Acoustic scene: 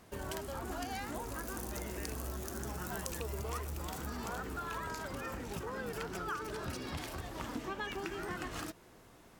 park